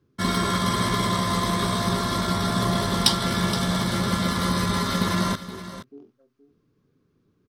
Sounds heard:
coffee machine